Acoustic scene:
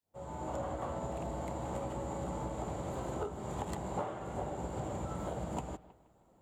cafe